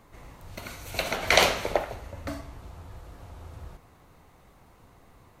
A little sound effect quickly recorded for the sound of bagging a purchase.